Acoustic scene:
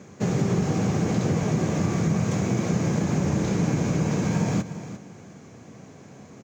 subway